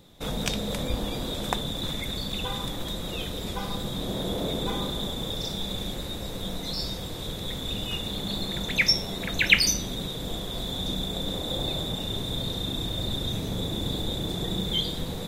Recorded in 2011 while coming out of the Thurston Lava Tube in Volcanoes National Park on the island of Hawaii. There was an incredible phasing sound that I missed while trying to get the recorder out, but you can hear a little at the beginning.